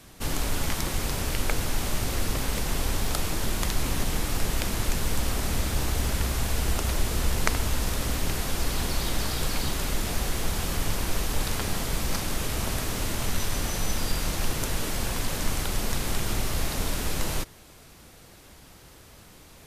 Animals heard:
Black-throated Green Warbler, Ovenbird